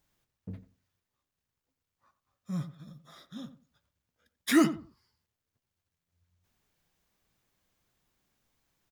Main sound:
sneeze